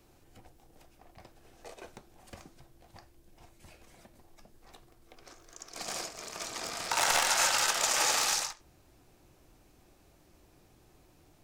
Pouring cereal from a box into a bowl.